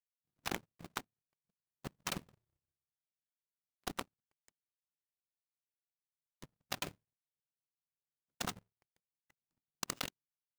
noises made inserting / ejecting a mini-cassette into a deck. Shure WL183 into Fel preamp and Edirtol R09 recorder
cassette, machine, mechanical